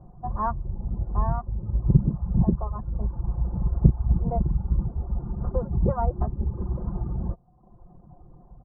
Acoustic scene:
car